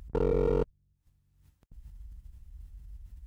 Once upon a time this was a drum sound that was processed through a Nord Modular synth.
beep, error, noise